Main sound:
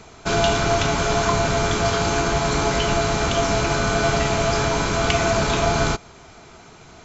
pump